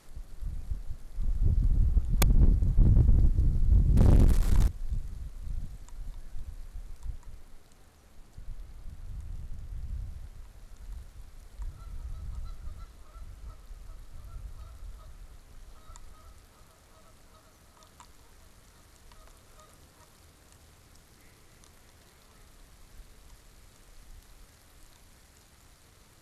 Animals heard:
Canada Goose